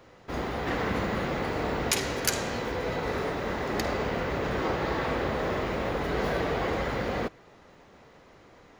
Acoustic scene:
crowded indoor